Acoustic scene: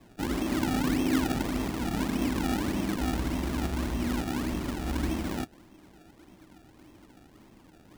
residential area